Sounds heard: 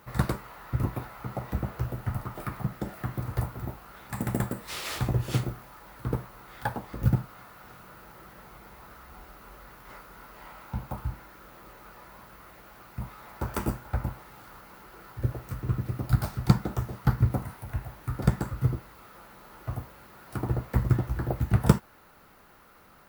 keyboard typing